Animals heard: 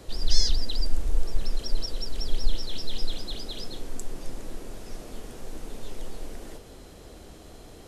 Hawaii Amakihi